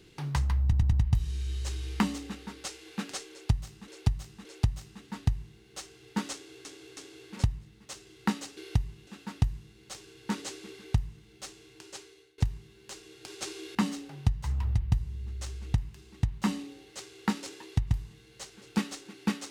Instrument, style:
drum kit, jazz